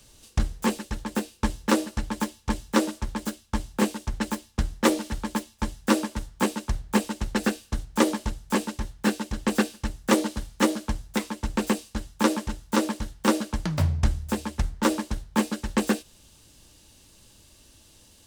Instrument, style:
drum kit, country